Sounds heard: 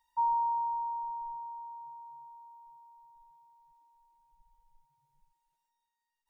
keyboard (musical), musical instrument, music